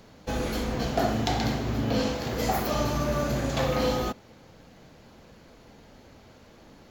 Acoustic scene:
cafe